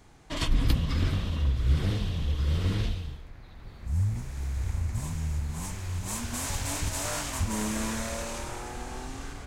The Soccer Fans
60s, drama, radio, sounds